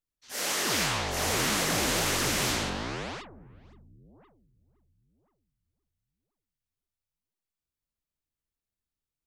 Estlack pneumatic crazflang 1
pneumatic high-speed drill, with crazy settings on flanger
hydraulic, machine, machinery, mech, pneumatic, robot